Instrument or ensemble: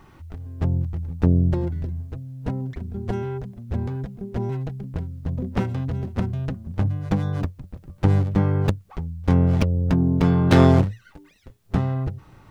acoustic guitar